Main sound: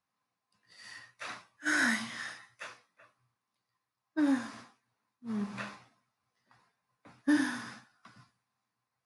sigh